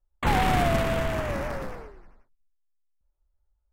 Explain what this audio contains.
SFX Explosion 10
retro video-game 8-bit explosion
video-game, explosion, 8-bit, retro